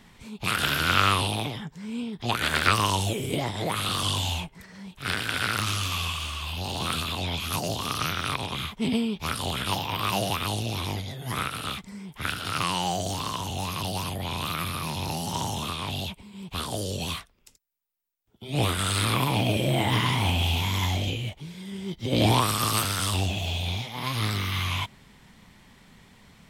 Solo Zombie 4
Single groaning zombie. Syncs at 08.24.14.
dead-season, groan, horror, monster, solo, undead, voice, zombie